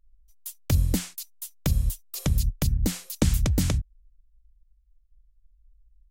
On Rd loop 2
Can be used with On Rd loop 1 to create a simple but decent drum beat.
8-bar, drum, hip, hop, loop, on-road